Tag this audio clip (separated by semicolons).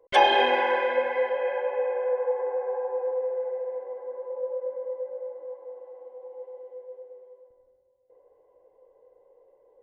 fear; gamesound; hit; horror; metallic; percussion; suspense